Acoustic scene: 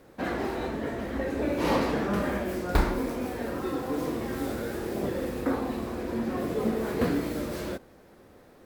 crowded indoor